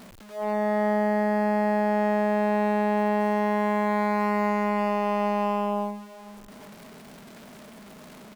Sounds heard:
wind instrument and woodwind instrument, musical instrument, music